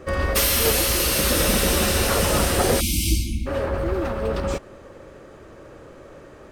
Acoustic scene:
bus